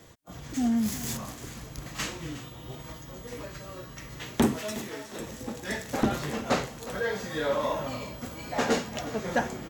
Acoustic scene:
restaurant